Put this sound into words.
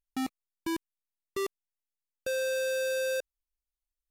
I generated four square tones with increasing silence in between with audacity. The tones are the C major scale. It is very useful in old video games when you win or do something good.